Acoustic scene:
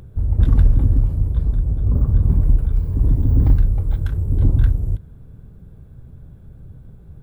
car